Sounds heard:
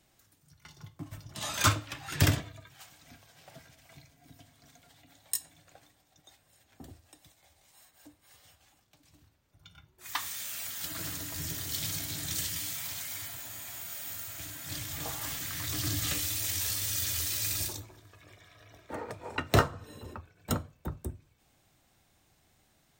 cutlery dishes, running water